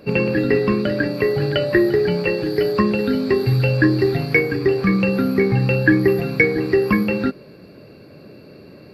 Bells Loop
Dreamy Bells sequence with background insects and night sounds. Produced with Absynth 3, from Native Instruments.